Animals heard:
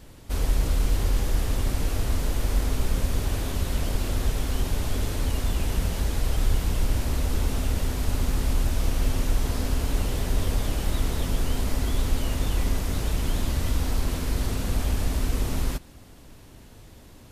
Purple Finch